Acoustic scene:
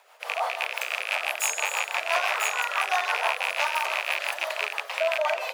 crowded indoor